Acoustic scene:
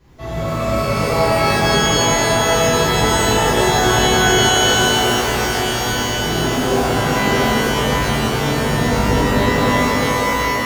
cafe